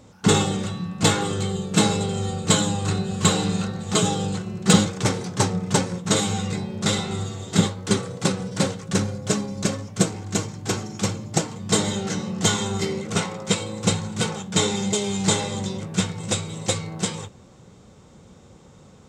Fooling around on a horribly out of tune guitar. Recorded on a cheap microphone.
acoustic, awful, guitar, out-of-tune